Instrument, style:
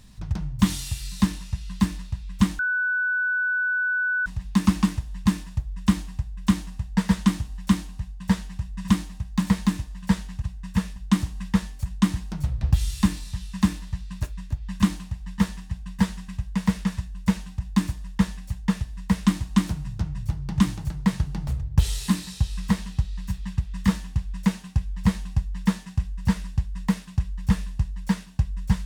drum kit, rock